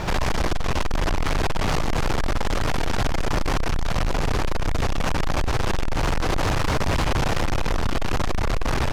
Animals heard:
Red-eyed Vireo